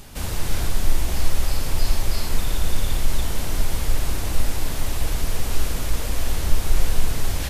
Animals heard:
Song Sparrow